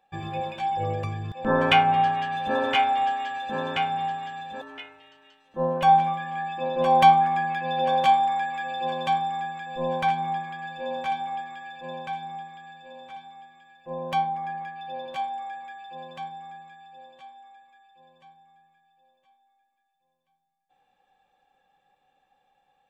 Doppler Bells
This is ERH's Bell CBN 163514 on four tracks layered and staggered for echoes, a touch of Doppler, a little syncopation and a touch of weirdness.
fi, science, space, dysrhythmic, Doppler, effect, weird